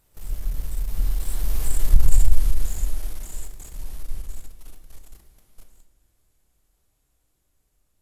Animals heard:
White-crowned Sparrow